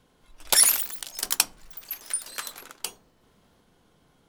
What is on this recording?
Crushing an aluminum can in the backyard with our can crusher.